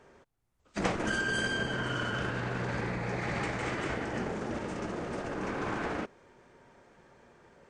spooky warehouse door open
This is a garage door opening but pitched down to make it sound like a bigger, spookier door.
Hear all of my packs here.